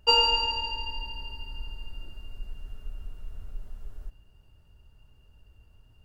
Toy records#15-A#3-01
Complete Toy Piano samples. File name gives info: Toy records#02(<-number for filing)-C3(<-place on notes)-01(<-velocity 1-3...sometimes 4).
sample, toypiano, instrument, samples, piano